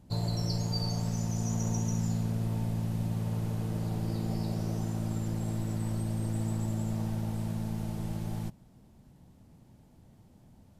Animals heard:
Golden-crowned Kinglet, Northern Parula, Winter Wren